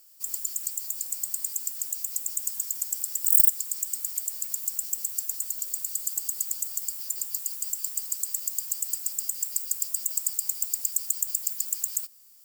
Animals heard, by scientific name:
Decticus albifrons